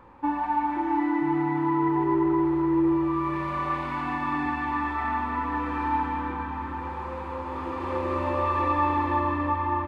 Beach relax in october
I made the score in Maestro.
SFX conversion Edited: Adobe + FXs + Mastered